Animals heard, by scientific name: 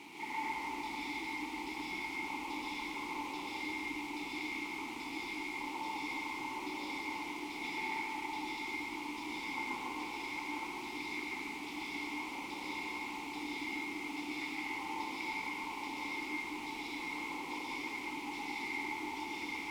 Boana albopunctata, Boana lundii